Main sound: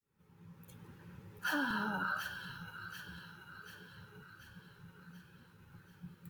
sigh